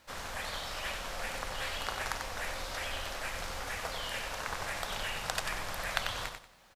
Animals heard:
Red-eyed Vireo, Unknown Mammal